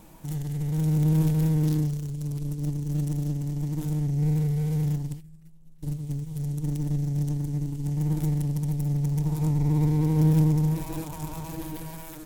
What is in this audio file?
A large bumblebee recorded using a Sony PCM D50 with the built-in mics.